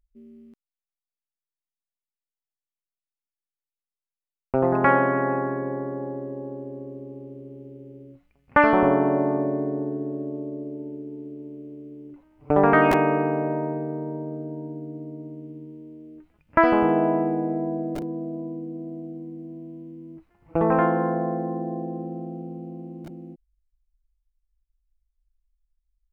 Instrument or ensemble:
electric guitar